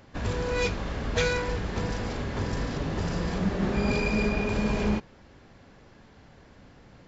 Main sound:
slide rail